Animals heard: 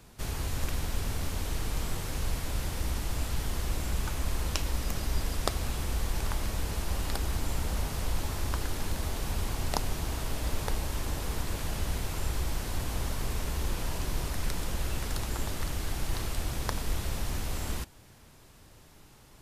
Yellow-rumped Warbler